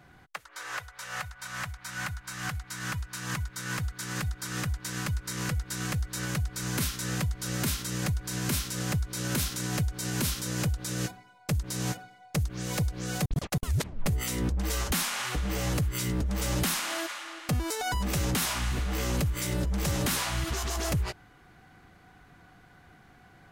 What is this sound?
Dubstep Loop 6
bass-music, dubstep, fruity-loops, hats, bass